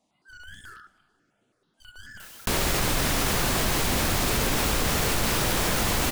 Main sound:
bird chirp